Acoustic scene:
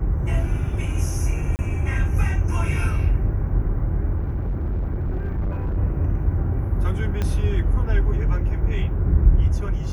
car